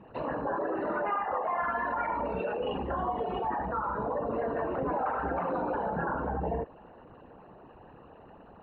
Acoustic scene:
cafe